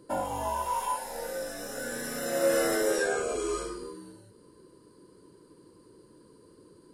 strange sound design, futuristic bassline (maybe). Final step of processing of the bunker bar sample in Ableton.
Sadly dont remember what effect I put here ...